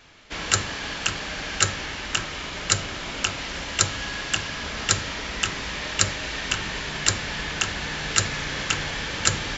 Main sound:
valve